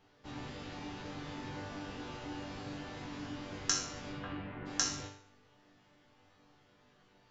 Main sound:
valve